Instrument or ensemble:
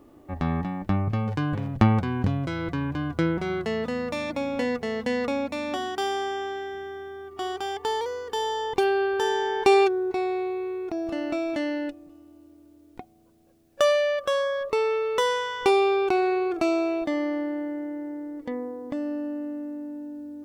acoustic guitar